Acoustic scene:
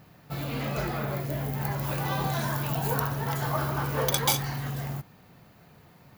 restaurant